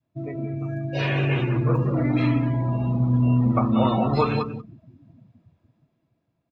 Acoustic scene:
crowded indoor